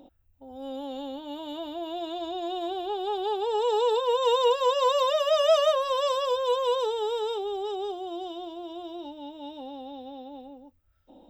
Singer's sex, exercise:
female, scales